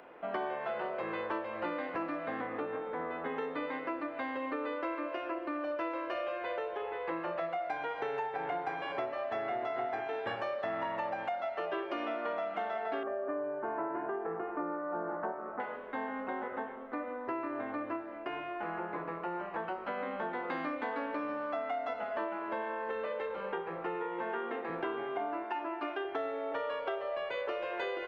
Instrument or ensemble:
solo piano